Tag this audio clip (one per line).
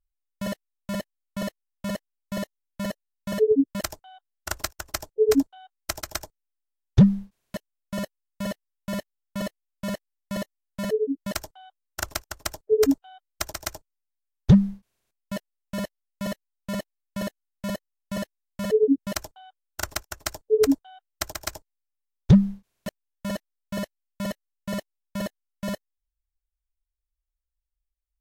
buttons
clicker
pitch